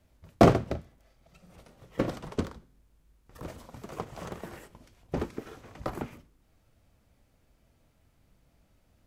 Paper Box Falling and Sliding
Dropping an empty paper box for noodles in on the floor.
Result of this recording session:
Recorded with Zoom H2. Edited with Audacity.
sliding, slide, Paper, falling, box, friction, fall, cardboard